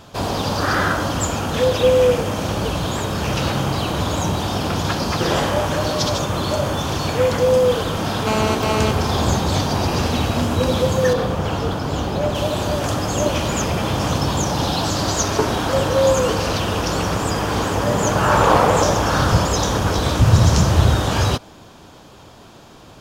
A stilly street in Budapest's garden suburb. Daytime in late winter - early spring. Birds: fieldfares (Turdus pilaris), tits (Parus sp.), hooded crows and rooks (Corvus sp.), collared doves (Streptopelia decaocto), greenfinches (Carduelis chloris) etc.